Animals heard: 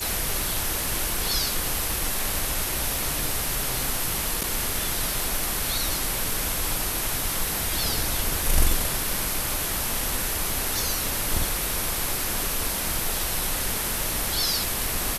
Hawaii Amakihi